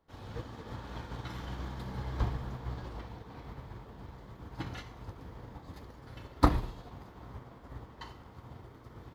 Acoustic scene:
residential area